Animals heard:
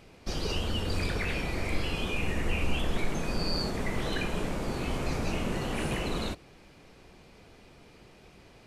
Hawaii Amakihi, Omao, Red-billed Leiothrix